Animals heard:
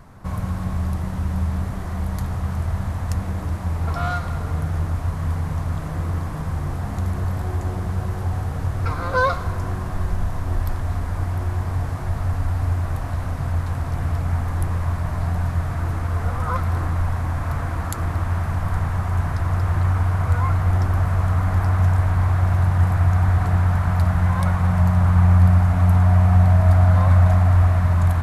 Canada Goose